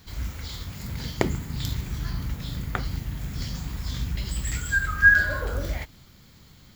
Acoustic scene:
park